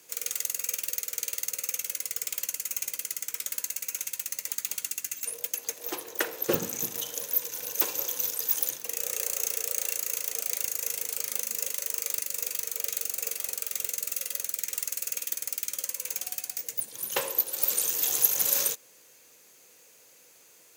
Bicycle rear wheel spinning freely, multiple speeds